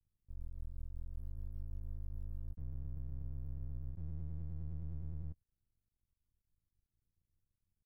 Dirty Bassloop created with Thor.